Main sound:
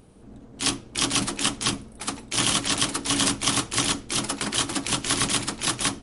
bell